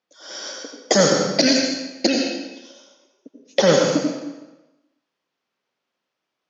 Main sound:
cough